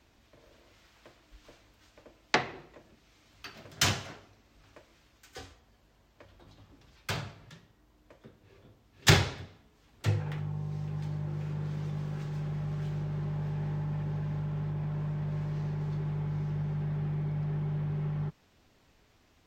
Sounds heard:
door open close, microwave